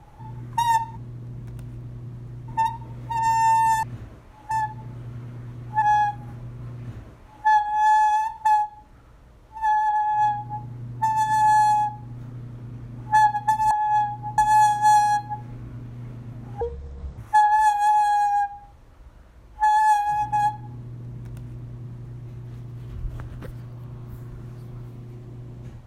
Homemade paper whistle
I literally blew on a regular sheet of paper to produce a whistle sound
home-made, homemade, instrument, whistle